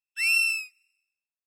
Moon Fauna - 140
Some synthetic animal vocalizations for you. Hop on your pitch bend wheel and make them even stranger. Distort them and freak out your neighbors.
animal, fauna, sci-fi, vocalization